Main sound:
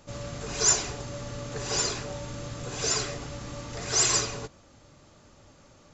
slide rail